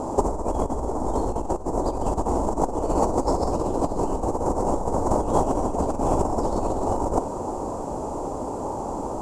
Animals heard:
Eastern Wood pewee, Red-eyed Vireo, Winter Wren